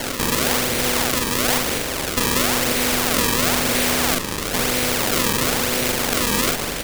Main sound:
slide rail